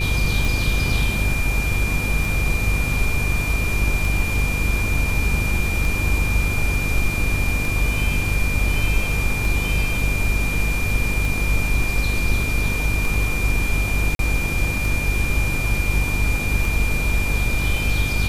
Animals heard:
Ovenbird, Red-breasted Nuthatch